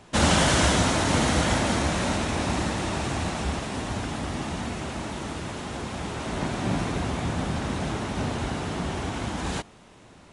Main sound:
waves